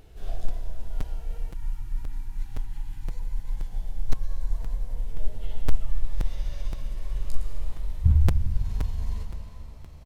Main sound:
mosquito